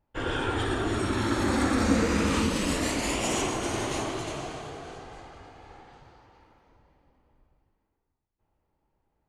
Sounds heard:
aircraft, vehicle